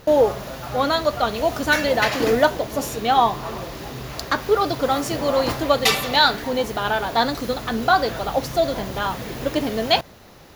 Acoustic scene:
restaurant